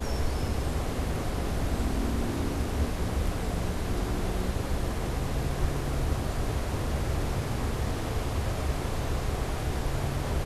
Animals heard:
Brown Creeper